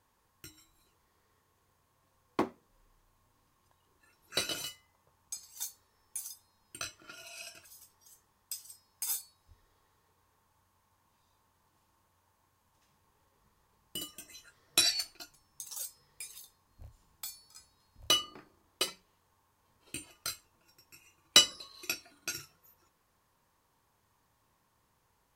forks knifes dish
A sound of fork and knife clanking on each other and on the plate.
clank, dish, eating, fork, knife, plate